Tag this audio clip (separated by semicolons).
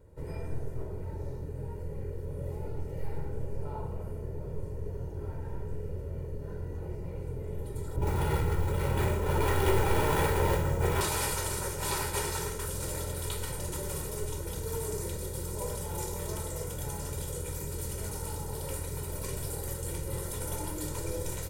flush; Lavatory; pub; toilet; urinal